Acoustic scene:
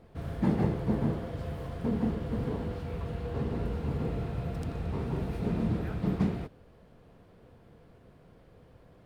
subway